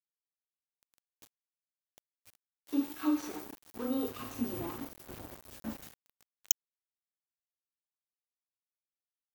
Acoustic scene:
elevator